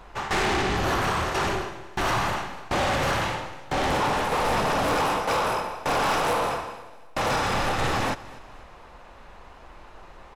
small room for interpretation
I used Ableton's:
- Grain Delay (Spray: 80ms, Frequ: 43 Hz, rndPitch: 3.19, Fdb: 65, Wet: 70%)
- Compressor with very slow Release as kind of an Amp-Follower
- Carefully adjusted Gate with 111ms Release
- very short SimpleDelay
- Overdrive
- Short Reverb
Original Sample:
atmo, continuum-1, drive, electronic, overdrive, percussive